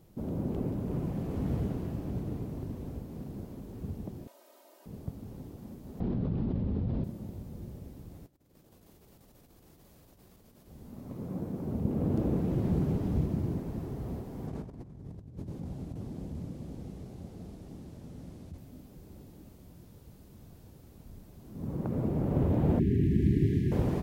Clean Ocean Waves Foley
I created this foley by smoothly touching the microphones windshield!
It works perfectly!
Hope you find it useful!
beach, coast, coastal, sea, seaside, shore, surf, water, wave, waves